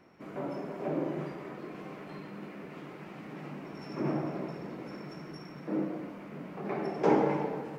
waiting for an elevator to climb up
building, elevator, lift, mechanical, moving, up